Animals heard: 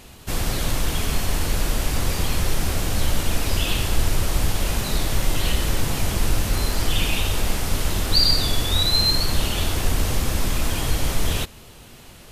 Eastern Wood pewee, Red-eyed Vireo